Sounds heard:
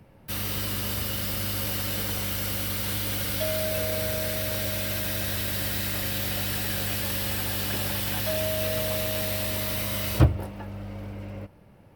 bell ringing, microwave, running water